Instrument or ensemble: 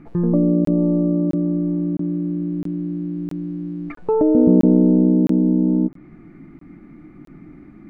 electric guitar